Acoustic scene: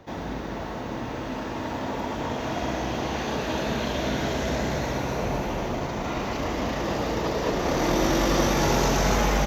street